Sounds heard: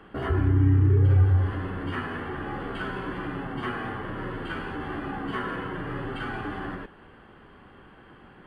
mechanisms